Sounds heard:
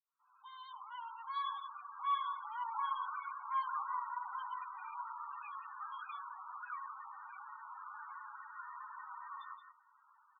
gull and seagull, bird, wild animals, animal